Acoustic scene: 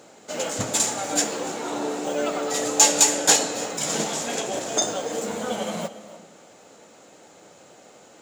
cafe